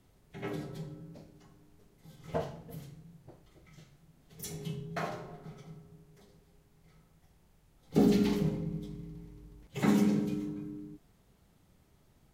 Weird Radiator
I have an old radiator that runs on gas. Sometimes it makes weeeird noises.